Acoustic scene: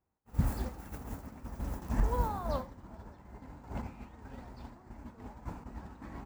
park